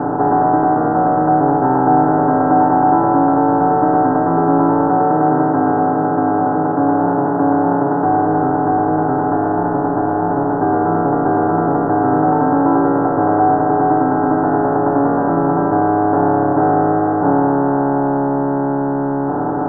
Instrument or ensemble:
solo piano